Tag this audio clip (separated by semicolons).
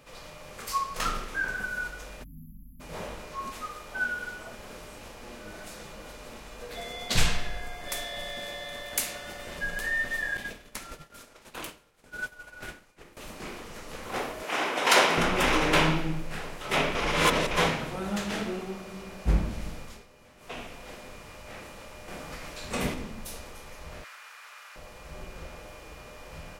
building; field-recording; Norway; carpenters; construction-area; g; atmos; renovating; working; Lofoten; hammering; Norge; Kabelv; constructing; saw; drilling